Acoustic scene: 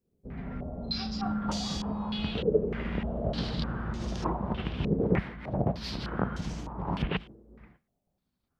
bus